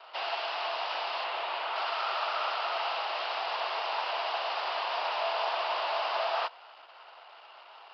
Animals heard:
Hairy Woodpecker